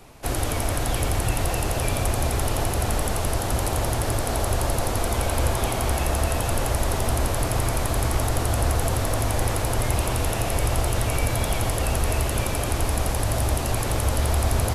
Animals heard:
Baltimore Oriole